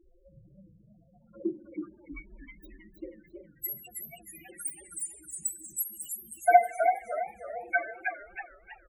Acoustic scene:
kitchen